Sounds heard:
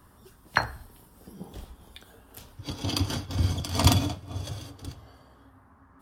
cutlery dishes